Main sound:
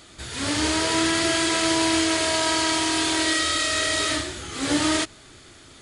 power drill